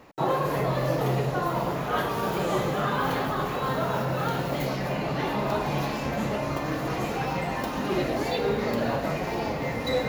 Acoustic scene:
crowded indoor